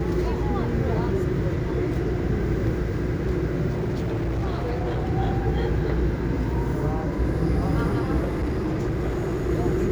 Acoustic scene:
subway